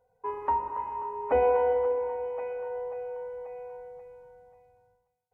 Small chordal progression, part of Piano moods pack.